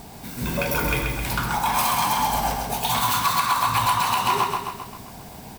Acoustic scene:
restroom